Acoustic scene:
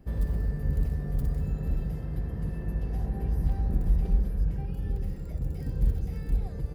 car